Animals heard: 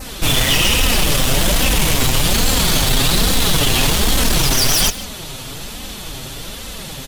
American Robin, Chestnut-sided Warbler, Pine Warbler, Red-eyed Vireo, Wood Thrush